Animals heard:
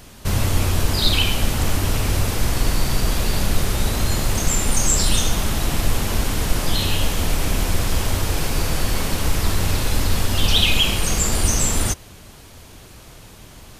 Black-and-white Warbler, Black-throated Green Warbler, Eastern Wood pewee, Ovenbird, Red-eyed Vireo